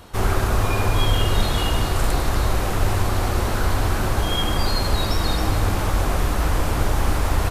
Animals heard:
American Crow, Hermit Thrush, Ovenbird